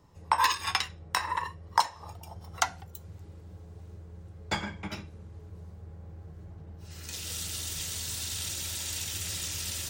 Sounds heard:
cutlery dishes, running water